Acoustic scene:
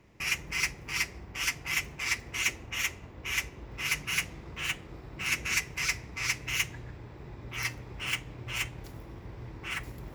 park